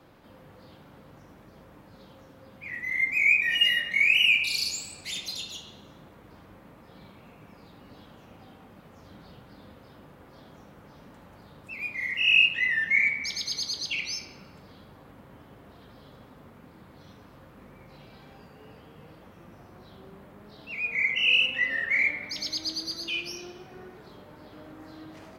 mono recording of a male blackbird making trills, city noise in background. If you pay attention you can distinguish the half-dozen 'words' the bird uses interchangeably to construct and ever-changing song. Nice! Sennheiser MKH60 into Fostex FR2LE.